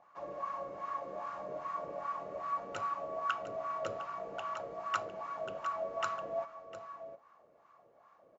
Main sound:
valve